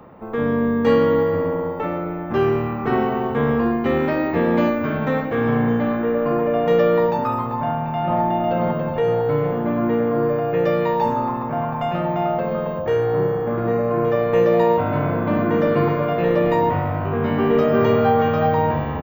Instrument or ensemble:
solo piano